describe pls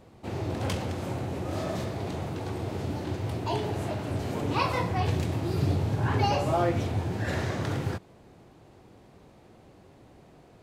A Jubilee Line train arriving at the station with the doors opening follwed by an announcement.
I understand crediting individual sounds isn't always feasible but if you are able to that would great.
If you'd like to support me please click below.
Buy Me A Coffee
Ambience, Announcement, Atmosphere, Commute, Doors, London, London-Underground, Platform, Public, Public-Transport, Station, Subway, Train, Trains, Transport, Travel, Tube, Underground